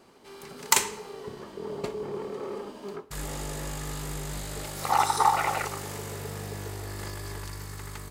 Coffee machine - Full cycle
Saeco Incanto Delux doing it's thing. Full cycle.